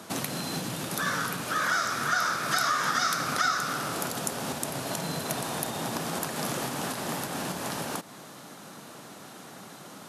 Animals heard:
American Crow, Black-capped Chickadee